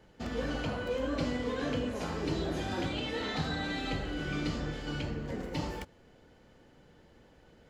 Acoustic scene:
cafe